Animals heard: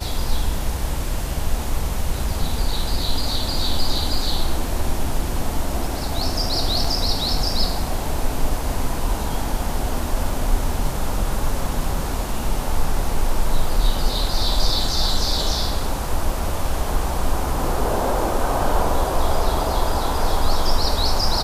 Common Yellowthroat, Ovenbird